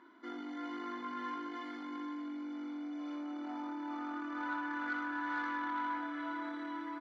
Mainland is a theme for movie background and narration. I create with FL 10 Studio and a midi Korg keyboard.
Atmosperic, Ambiance, Sound-Design, Fantasy, Films, Environment, Scene-Sound, Backgraound